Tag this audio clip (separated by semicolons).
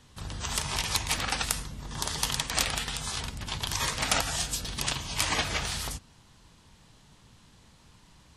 book; paper